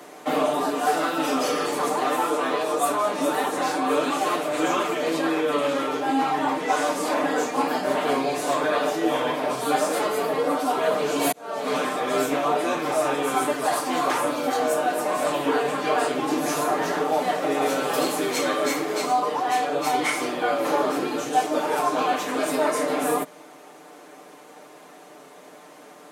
Ambiance Bar People Loop Stereo
Ambiance (loop) of a bar in a city.
Gears: Tascam DR-05
ambiance, atmosphere, background, bar, city, field-recording, loop, people, talking